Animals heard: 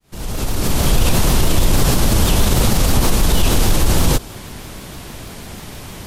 Red-eyed Vireo